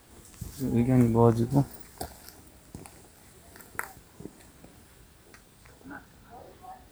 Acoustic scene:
park